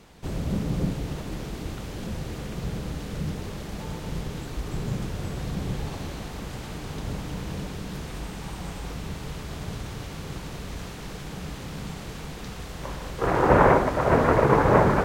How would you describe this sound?
donder37tm42
Part of the thunderstorm that passed Amsterdam in the morning of the 9Th of July 2007. Recorded with an Edirol-cs15 mic. on my balcony plugged into an Edirol R09.
thunderstorm, rain, field-recording, thunderclap, streetnoise, nature, thunder